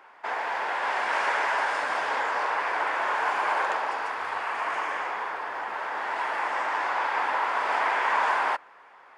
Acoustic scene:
street